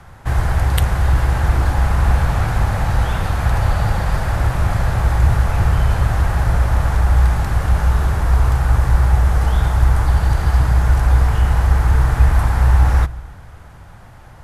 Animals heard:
Eastern Towhee